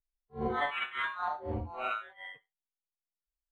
Experimentl Digial Sound 05
Intuitive Experimental Digital Sound Juice.
Josh Goulding, Experimental sound effects from melbourne australia.